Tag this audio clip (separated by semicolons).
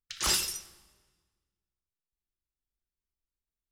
chest; Coin; collect; drop; game; item; Money; pick-up; Store; Video-Game